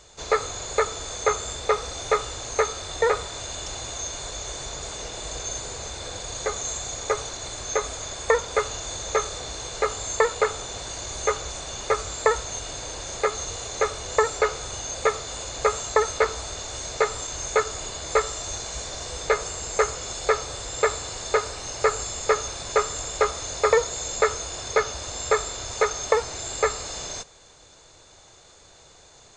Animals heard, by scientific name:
Boana faber